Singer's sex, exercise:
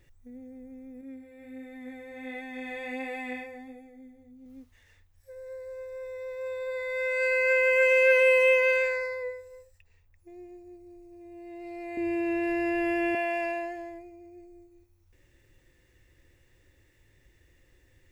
male, long tones